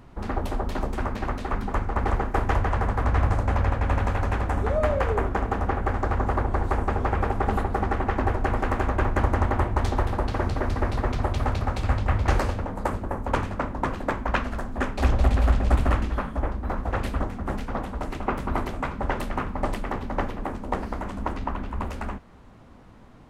A Spanish male dancer dances a long tour de force of of rapid unaccompanied changing rhythms with applause and calls of 'olé' at the end.